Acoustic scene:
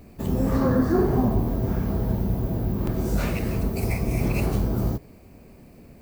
elevator